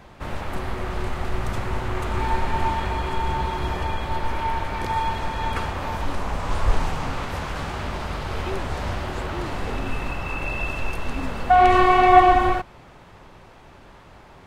20131119 Street Novosib academ
Novosovirsk, academ gorodok street noise. Freight train leaves. Train whistle.
Recorded: 2013-11-19
XY-stereo.
Recorder: Tascam DR-40
ambiance, ambience, ambient, atmosphere, city, field-recording, noise, soundscape, street, train, train-whistle, whistle